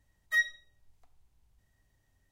violin spiccato A#5
spiccato, violin